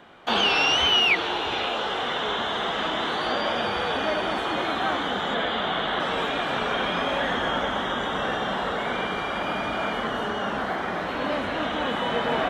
The sound of whistles during a football match in a stadium.